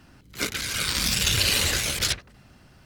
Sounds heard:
tearing